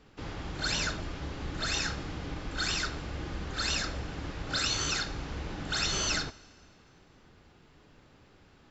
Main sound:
slide rail